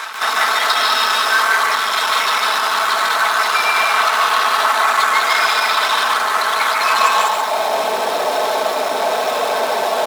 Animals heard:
Red-winged Blackbird